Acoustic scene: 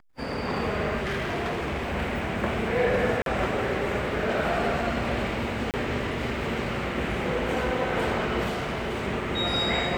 subway station